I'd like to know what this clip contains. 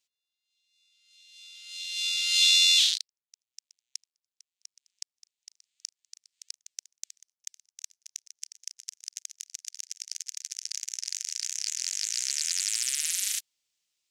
Squelch Saw
effect, bazzile, SFX, lead, squelch, modular, sound-design, synth, FX